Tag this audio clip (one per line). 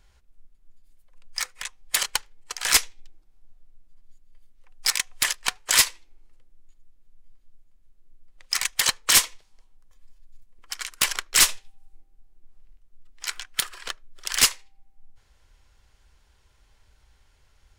AK47
gun
reload